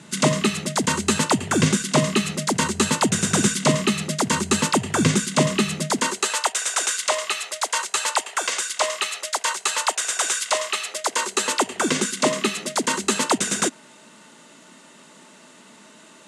I've made this out of a few drum samples in FL Studio and placed a deep rolling bassline underneat it to make it flow.